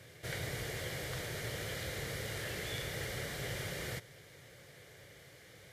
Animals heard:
Red-eyed Vireo